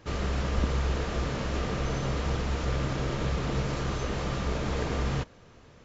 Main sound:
fan